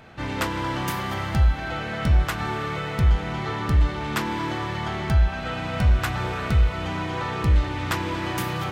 Strings & Piano
A chill instrumental loop with somewhat heavy drums backing it. Loop was created by me with nothing but sequenced instruments within Logic Pro X.
128-bpm, drums, chill, instrumental, strings, electronic, music, soft, loop, loops, ensemble, logic-pro, piano